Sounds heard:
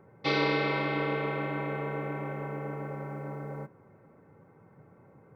gong, percussion, musical instrument, music